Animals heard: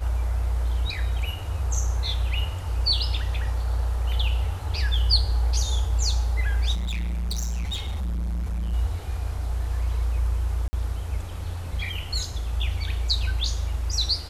Gray Catbird